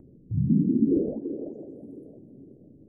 HITS & DRONES 14
Sound, broadcasting, Fx